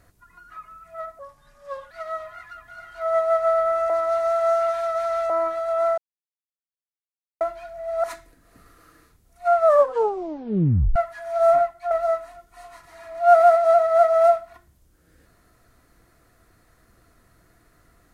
Kaval Play 07
Recording of an improvised play with Macedonian Kaval